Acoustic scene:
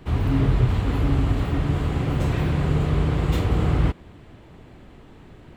bus